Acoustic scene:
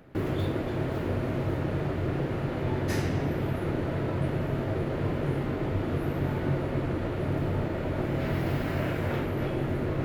elevator